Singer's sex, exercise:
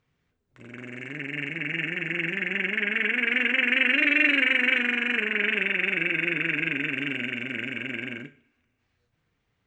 male, scales